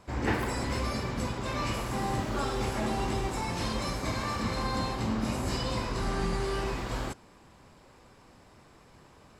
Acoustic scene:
cafe